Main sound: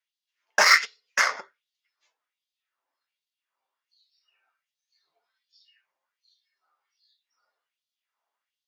cough